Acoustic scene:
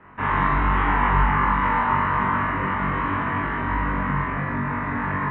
street